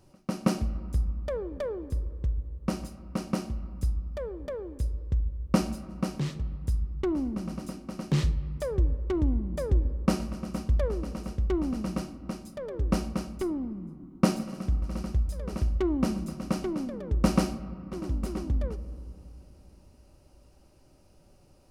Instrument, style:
drum kit, jazz